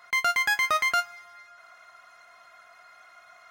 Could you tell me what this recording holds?
Game Sounds 1
You may use these sounds freely if
you think they're usefull.
(they are very easy to make in nanostudio)
I edited the mixdown afterwards with oceanaudio.
33 sounds (* 2)
2 Packs the same sounds (33 Wavs) but with another Eden Synth
19-02-2014